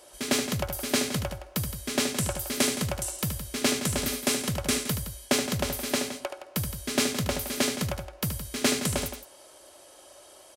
jungle drum loop
bass, custom, drum, jungle